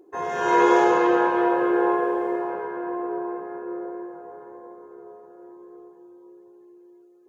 Bowed electic guitar - Fm9(11) chord (1)
Electric guitar played with a violin bow playing a Fm9(11) chord